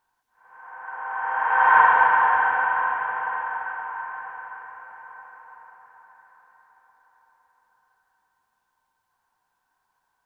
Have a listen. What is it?
A reverb tail swell, pitched to a 5th.
[Key: Noise based]